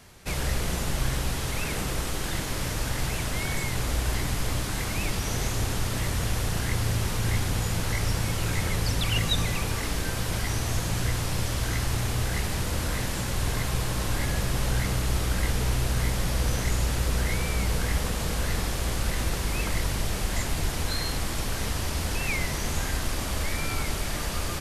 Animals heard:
Buff-throated Saltator, Dusky-capped Flycatcher, Long-tailed Manakin, Yellow-crowned Euphonia